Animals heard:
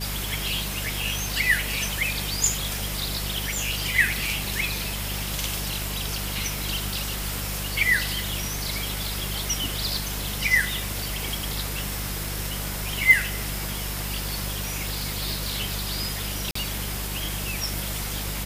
African Black-headed Oriole, White-browed Sparrow-Weaver